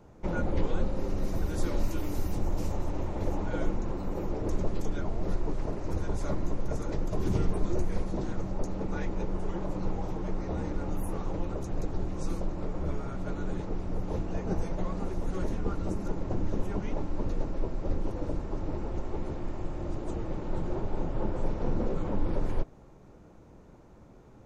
riding an ubahn train in berlin. people chatting stations being announced doors opening/closing traintrack sounds in the background.